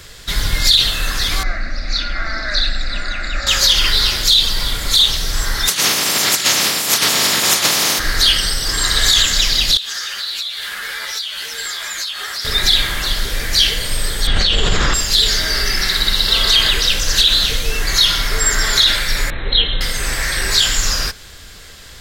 Scottish Village birds
It was early in the morning in May when I recorded this track in Aberfeldy / Scotland. I used the Soundman OKM II microphones in the boundary layer way and a Sony TCD-D7 DAT recorder. Plenty of craws and sparrows.